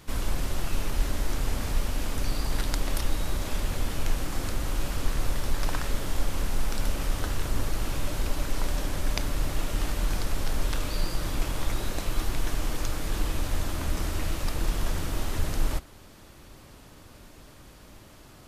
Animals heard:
Eastern Wood pewee